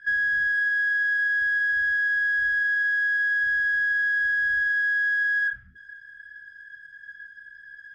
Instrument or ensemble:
renaissance organ